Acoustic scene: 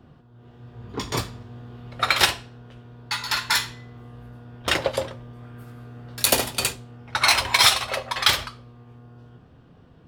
kitchen